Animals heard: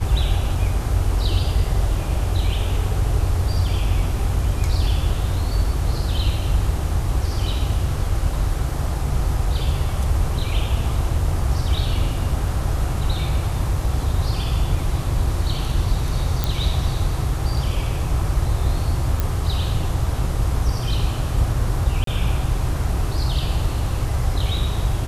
Red-eyed Vireo